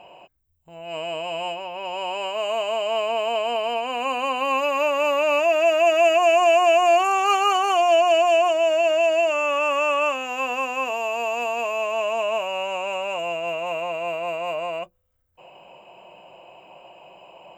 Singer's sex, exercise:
male, scales